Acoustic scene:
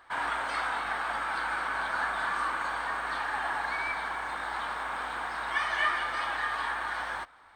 residential area